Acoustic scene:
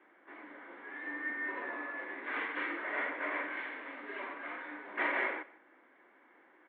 crowded indoor